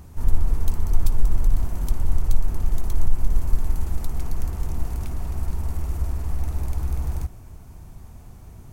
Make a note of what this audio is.
reel to reel tape machine start stop rewind spinout flappy smaller reel
reel, start, rewind, spinout, stop, flappy